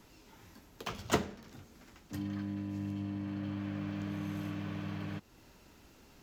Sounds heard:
microwave